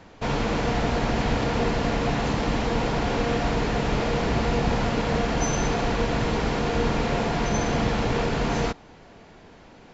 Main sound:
fan